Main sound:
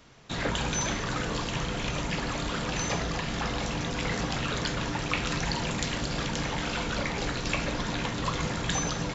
pump